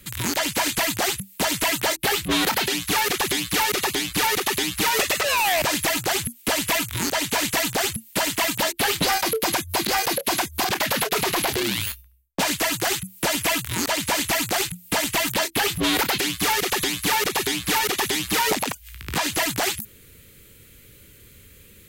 Comically typical 'FM From B' type wubs at 142 BPM
made for my 2019 track 'Knobhead' with Serum